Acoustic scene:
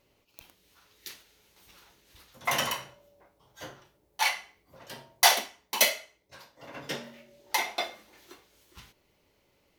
kitchen